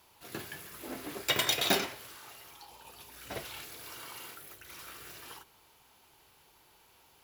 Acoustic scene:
kitchen